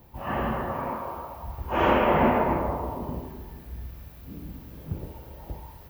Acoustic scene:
elevator